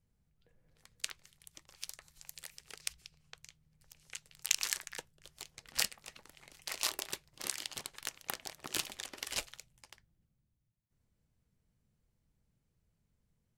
Candy Bar Plastic Wrapper
Unwrapping a plastic wrapper of candy bar. Crinkling the wrapper.
Sound, candy-bar, Free, wrap, plastic, wrapper